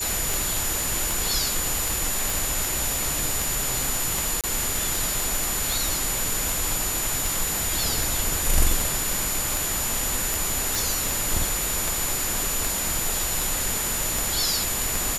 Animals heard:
Hawaii Amakihi